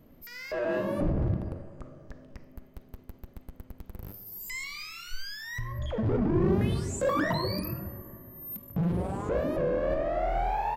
A drone patch on a doepfer system. The system gets gates and cv from a telephone pickup listening on the harddrive and fans on a macbook. I think everything passes through the A199 - Spring reverb module aswell.
a-199, doepfer, drone, pickup, telephone